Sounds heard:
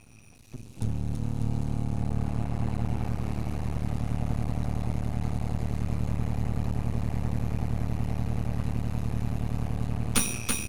microwave